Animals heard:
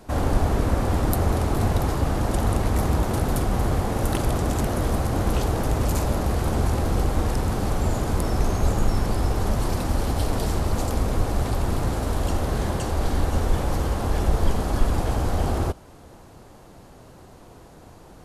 Brown Creeper